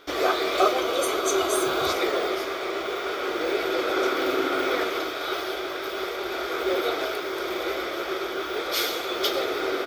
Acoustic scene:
bus